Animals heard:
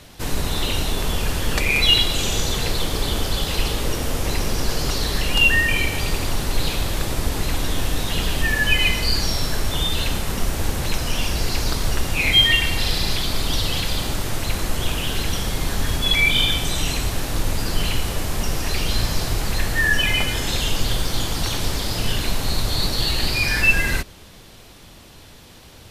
Black-throated Blue Warbler, Chestnut-sided Warbler, Ovenbird, Wood Thrush